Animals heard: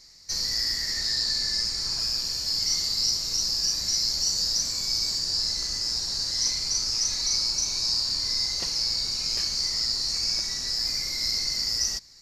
Black-faced Antthrush, Hauxwell's Thrush, Mealy Parrot